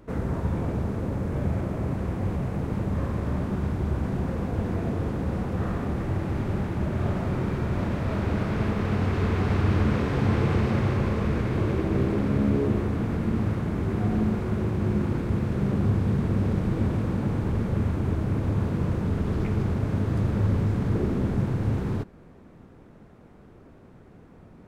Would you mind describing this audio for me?
City Terrace Night 3
Sound from a city rooftop. Recorded stereo with AB Omni mics.
ambience, field-recording, street, city, urban, rooftop, noise